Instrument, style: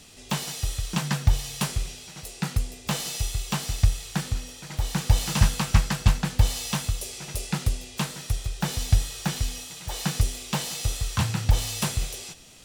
drum kit, afrobeat